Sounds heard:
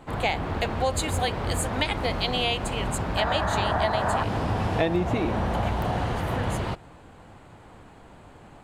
dog, domestic animals and pets, animal